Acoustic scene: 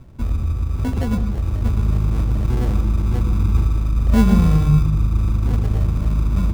car